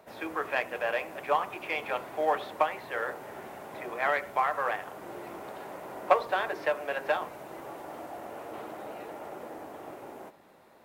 Call to Post
Recorded prior to the 7th race at Suffolk Downs, East Boston, MA on 9.22.12
Yamaha P51 on to Sony TCM-200DV Cassette Tape
Race, Field-Recording, Trumpet, Call-to-post, Horse